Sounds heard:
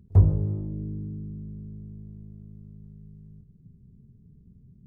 bowed string instrument, musical instrument, music